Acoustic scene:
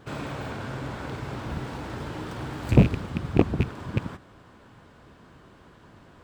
street